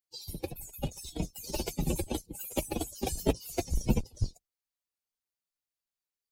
Techno retardo drums shmorfed into gurglingness.
glitch, syth, grains, granular